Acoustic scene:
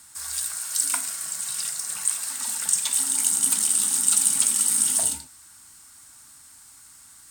restroom